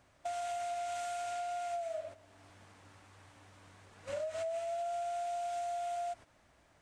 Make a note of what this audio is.
Steam Whistle at the Barncroft Mill Engine in Lancashire. Ambient escaping steam sound from a vent between blasts of whistle. Whistle was sounded once. Edited to give four blasts. Audio taken from a video camera recording
Barncroft-mill-engine-steam-whistle, field-recording, Live-steam